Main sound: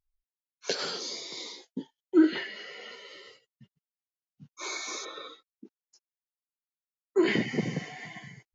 sigh